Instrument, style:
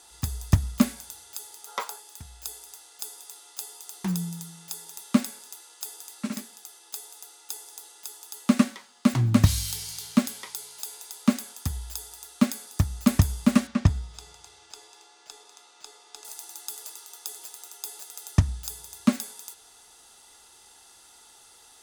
drum kit, jazz